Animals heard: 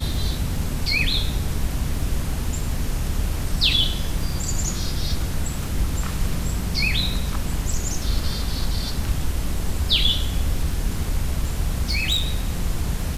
Black-capped Chickadee, Blue-headed Vireo